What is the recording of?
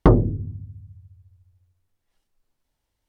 Shaman Hand Frame Drum 13
Shaman Hand Frame Drum
Studio Recording
Rode NT1000
AKG C1000s
Clock Audio C 009E-RF Boundary Microphone
Reaper DAW
bodhran, drum, drums, frame, hand, percs, percussion, percussive, shaman, shamanic, sticks